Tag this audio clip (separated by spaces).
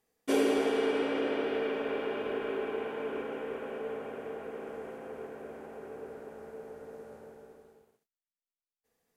beat drums drum click wood sticks